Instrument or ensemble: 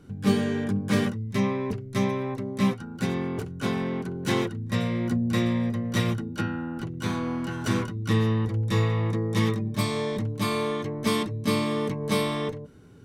acoustic guitar